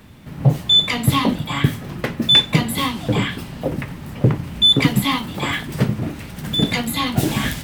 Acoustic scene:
bus